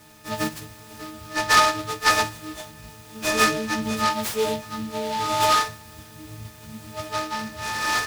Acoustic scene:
residential area